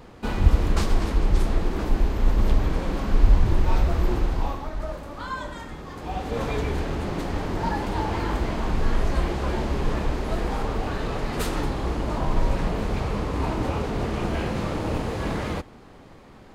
VOC 150325-0974-1 HK citywalk
City walk in Hong-Kong.
I recorded this audio file while I was walking through Hong-Kong city. You can hear some typical sounds and noise from this town, like traffic, people talking, walking, etc…
Recorded in March 2015, with an Olympus LS-100 (internal microphones).
street, vehicles, HongKong, horn, soundscape, traffic, Hong-Kong, noise, field-recording, ambience, bus, sounds, walk, mall, cars, people, talking, city